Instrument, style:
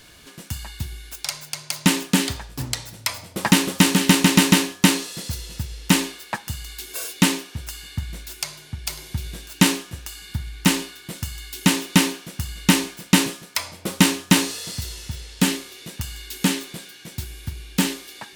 drum kit, latin